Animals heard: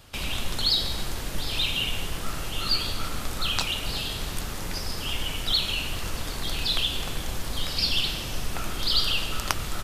American Crow, Red-eyed Vireo